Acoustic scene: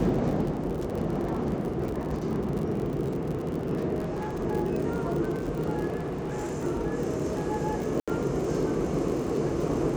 subway